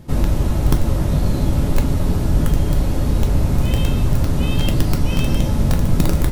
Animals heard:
Eastern Wood pewee, Northern Parula, Red-breasted Nuthatch